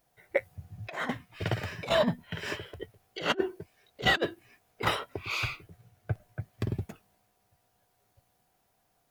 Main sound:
cough